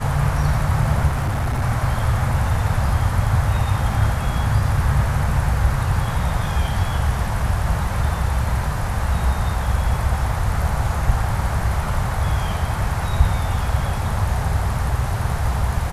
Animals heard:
Baltimore Oriole, Black-capped Chickadee, Blue Jay